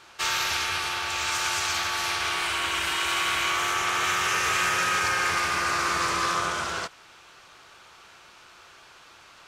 snowmobiles pass by2
snowmobiles pass by
pass, snowmobiles, by